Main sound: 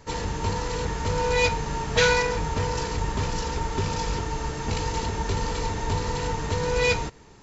slide rail